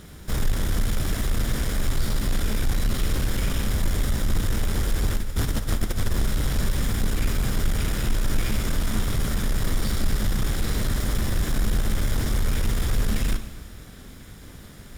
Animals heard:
American Robin, Eastern Wood pewee